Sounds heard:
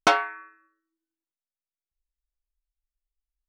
snare drum, drum, percussion, musical instrument, music